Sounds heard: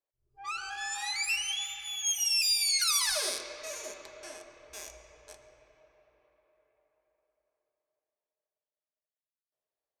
door, domestic sounds and home sounds